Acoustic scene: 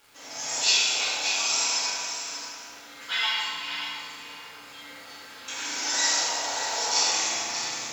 elevator